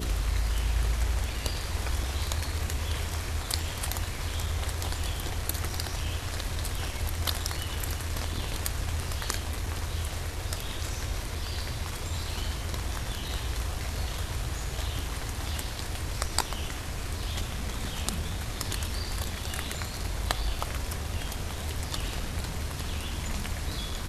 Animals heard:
Eastern Wood-Pewee, Red-eyed Vireo